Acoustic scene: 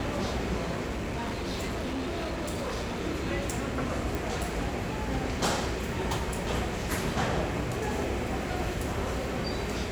crowded indoor